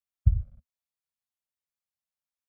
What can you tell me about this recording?
Dirty Tony's Kick Drum Mx 040
This is the Dirty Tony's Kick Drum. He recorded it at Johnny's studio, the only studio with a hole in the wall!
It has been recorded with four mics, and this is the mix of all!
tony, pack, kit, dirty, raw, drum, tonys, realistic, punk, kick